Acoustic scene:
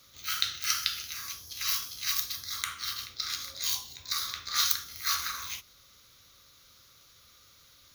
restroom